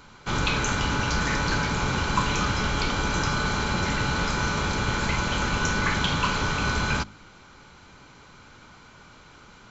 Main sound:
pump